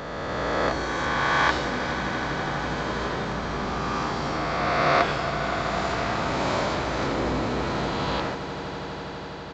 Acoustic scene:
restaurant